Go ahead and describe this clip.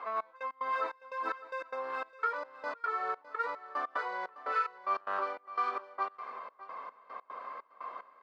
A hilarious song played on accordion. Indoor recording. Recorded with Zoom H2.
accordion, folk, squeezebox